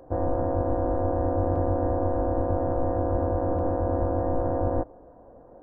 Mystic Ambient (No vinyl)
I filtered the crap outta my computer's humm, looped it oh-so-skillfully ;P and this is what I got, I couldn't resist putting vinyl crackle on it. It was destiny!
computer, drone, humm, pulse